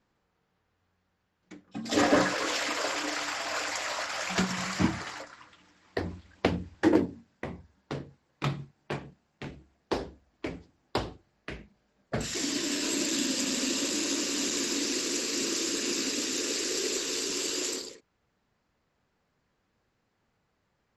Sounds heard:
footsteps, running water, toilet flushing